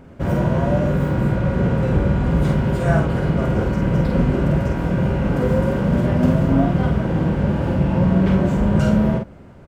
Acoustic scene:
subway